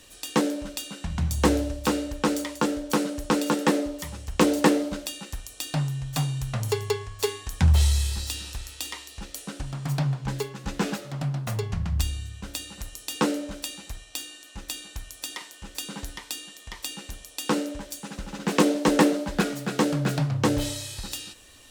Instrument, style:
drum kit, latin